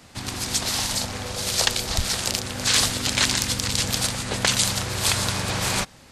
Walking from the Jupiter Inlet on a warm sunny December day with the DS-40.